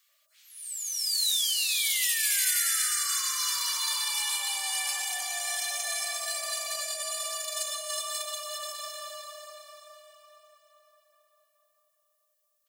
Flo fx iv
made with an access virus ti
fx, synth